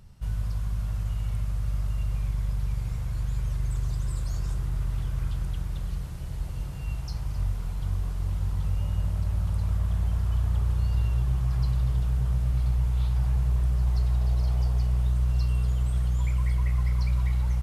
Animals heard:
Slate-colored Boubou, Sulphur-breasted Bushshrike